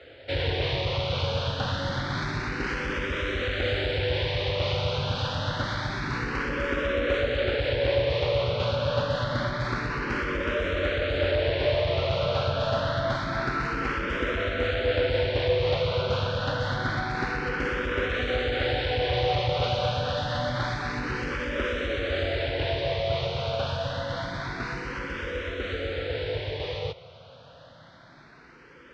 Melodic Metal with Reverb Lead
Guitars bass drums
melodic, bass, drums